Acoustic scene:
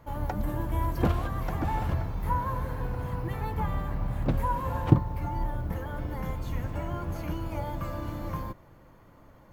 car